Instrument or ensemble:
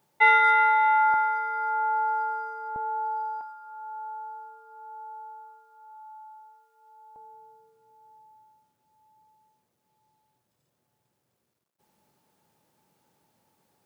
tubular bells